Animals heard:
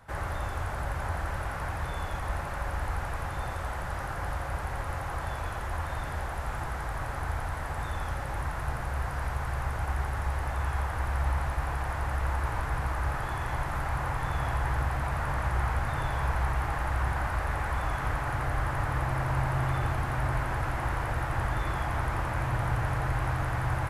Blue Jay